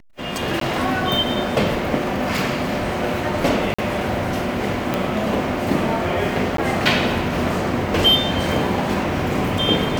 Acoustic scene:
subway station